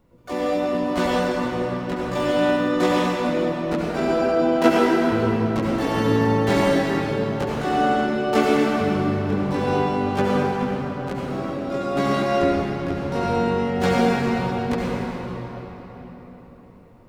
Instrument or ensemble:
acoustic guitar